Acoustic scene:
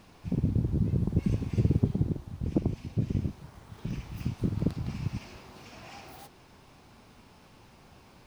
park